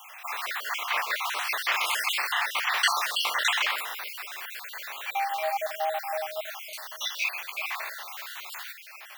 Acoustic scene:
elevator